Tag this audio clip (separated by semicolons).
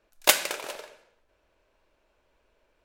crashing; speaker; object; falling; floor; computer